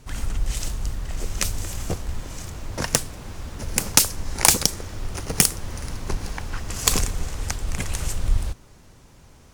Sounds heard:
walk and footsteps